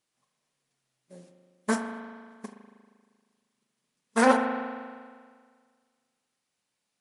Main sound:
insect buzz